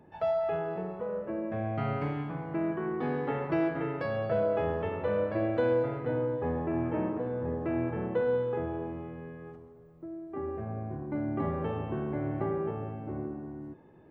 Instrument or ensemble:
solo piano